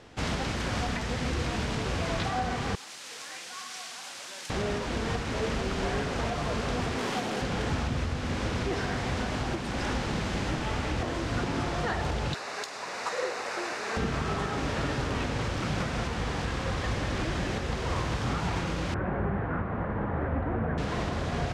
Square, Piazza, Plaza with few people - Stereo Ambience
A wide square in front of a church with only a few people, almost no traffic noise, summer in the city
ambiance, ambience, ambient, atmo, atmos, atmosphere, background, background-sound, field-recording, stereo